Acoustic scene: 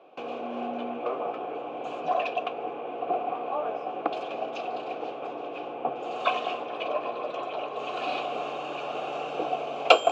kitchen